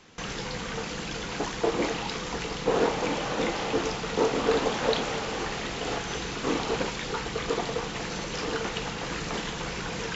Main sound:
pump